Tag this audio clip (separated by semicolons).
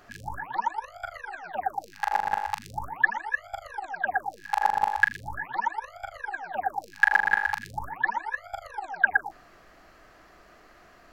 machine; electronic; robot; scan; scifi; sci-fi; malfunction; alien; trill